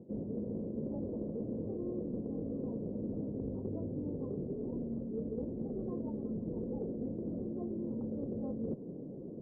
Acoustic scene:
bus